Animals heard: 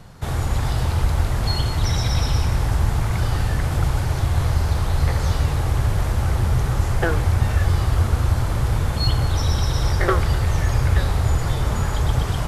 Blue Jay, Eastern Towhee, Song Sparrow